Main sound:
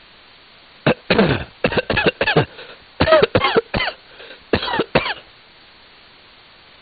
cough